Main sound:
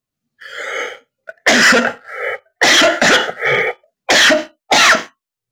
cough